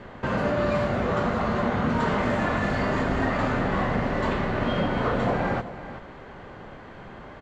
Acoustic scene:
cafe